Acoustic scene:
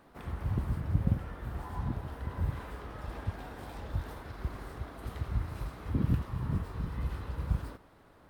residential area